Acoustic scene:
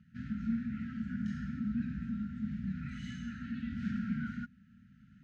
crowded indoor